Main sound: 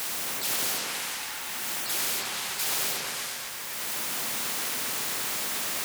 sniff